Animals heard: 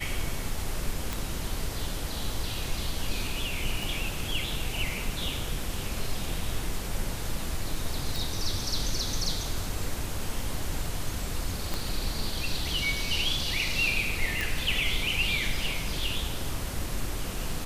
Black-throated Blue Warbler, Ovenbird, Pine Warbler, Rose-breasted Grosbeak, Scarlet Tanager